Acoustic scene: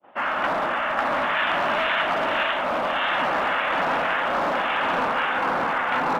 subway station